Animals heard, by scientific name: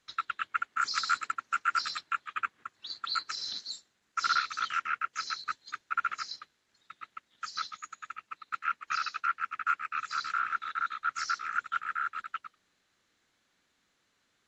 Magicicada septendecim